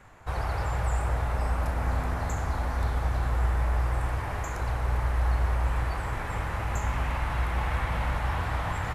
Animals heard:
Common Yellowthroat, Northern Cardinal, Ovenbird, unidentified bird